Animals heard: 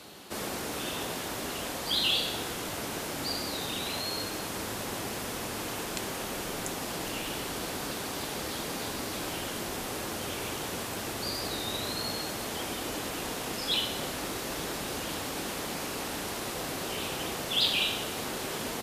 Blue-headed Vireo, Eastern Wood pewee, Ovenbird